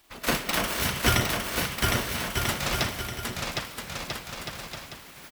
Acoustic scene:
kitchen